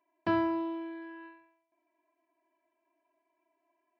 e midi note
note, e